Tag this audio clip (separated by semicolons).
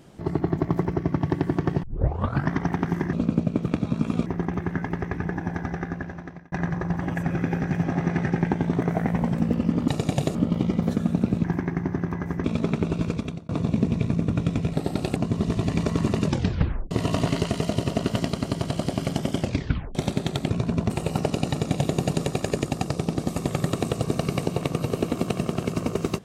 copter; wind